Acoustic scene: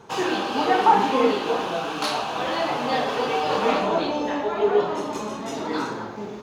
cafe